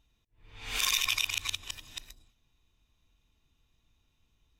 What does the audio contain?
swoosh/shutter
a kazoo dragged across a heater but reversed and sped up to sound like a swooshing shutter noise
crack, shutter, swoosh